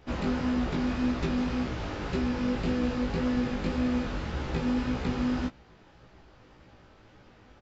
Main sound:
slide rail